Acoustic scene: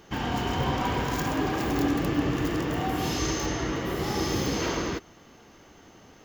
subway station